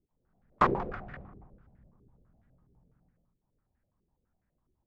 Metal Impact 1
The sound of kicking the wall inside a small metal shed.
Recorded using the Zoom H6 XY module.